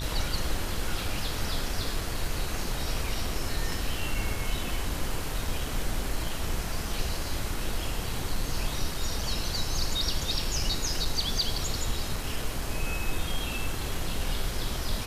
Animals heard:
Hermit Thrush, Indigo Bunting, Ovenbird, Red-eyed Vireo